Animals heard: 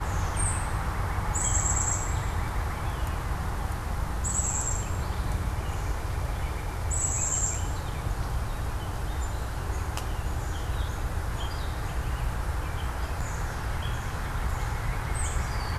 Black-capped Chickadee, Northern Cardinal, unidentified bird